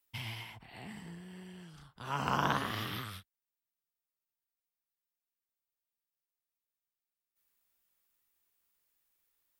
Single groaning zombie. Syncs at 08.24.14.